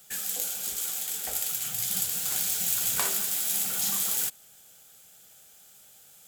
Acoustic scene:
restroom